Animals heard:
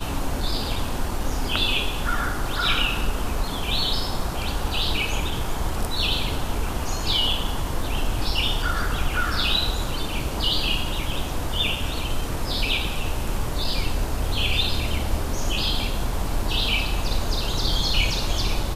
American Crow, Black-capped Chickadee, Ovenbird, Red-eyed Vireo